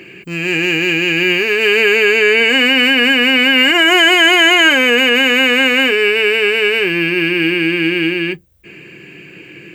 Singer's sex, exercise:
male, arpeggios